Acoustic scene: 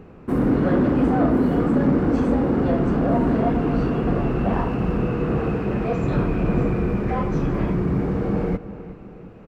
subway